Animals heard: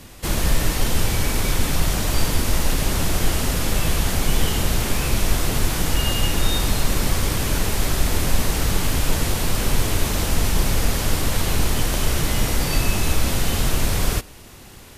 American Robin, Hermit Thrush